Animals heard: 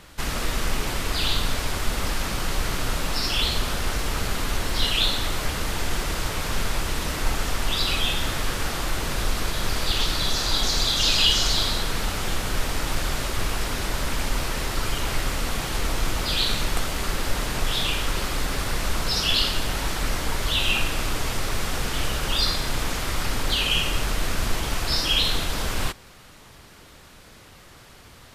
Ovenbird, Red-eyed Vireo